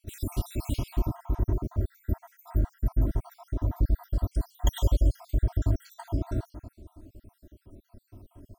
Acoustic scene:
car